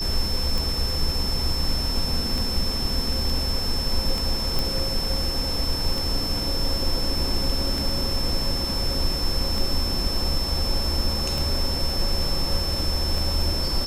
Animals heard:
Black-throated Green Warbler